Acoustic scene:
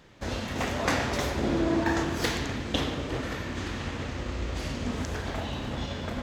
elevator